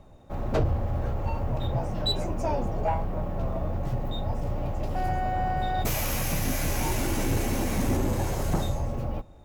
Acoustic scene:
bus